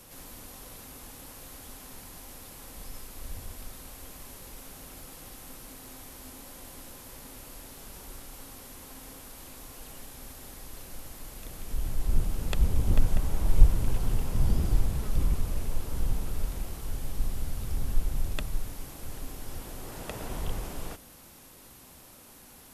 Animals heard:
Hawaii Amakihi